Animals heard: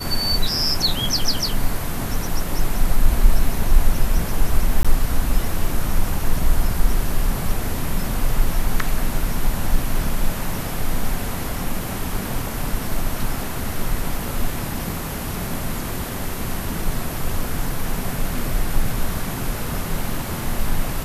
White-crowned Sparrow